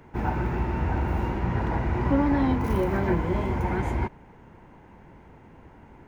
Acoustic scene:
subway